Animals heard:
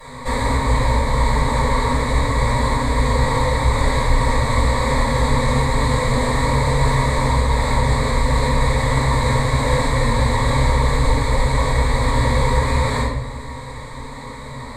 American Robin